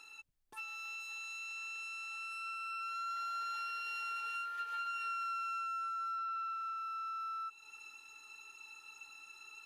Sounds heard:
wind instrument and woodwind instrument, musical instrument, music